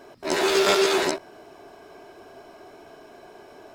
Old Robot Digital Thinking
retro, machine, Old, thinking, digital, processing